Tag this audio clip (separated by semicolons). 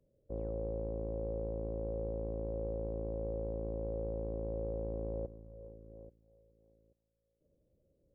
low; bass; acid